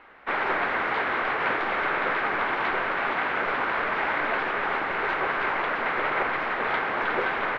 Raw audio of moderate rainfall in Callahan, Florida.
An example of how you might credit is by putting this in the description/credits:
The sound was recorded using a "H1 Zoom recorder" on 8th August 2016.